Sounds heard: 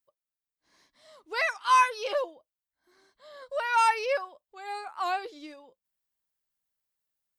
yell, crying and sobbing, human voice, shout